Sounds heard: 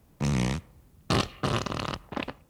fart